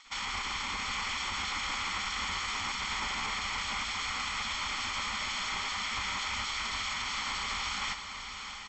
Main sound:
fan